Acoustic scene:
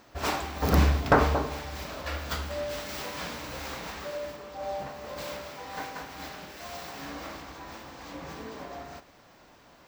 restroom